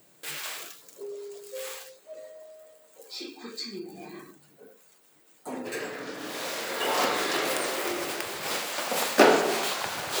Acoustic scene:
elevator